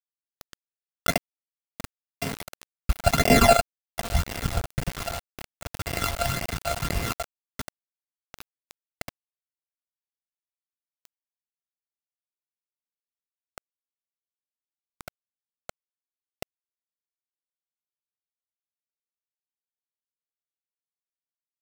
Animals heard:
Mocking Cliff-Chat